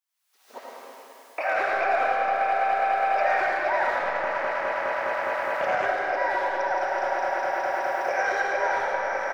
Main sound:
cough